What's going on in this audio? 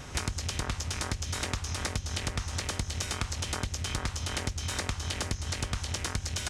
4-bar-techno-loop made with rebirth. slightly improved with some dynamics. before i provided a rebirth-mod with samples from thefreesoundproject.